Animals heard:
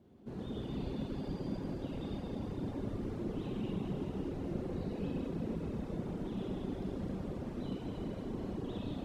Black-throated Blue Warbler, Red-eyed Vireo, Winter Wren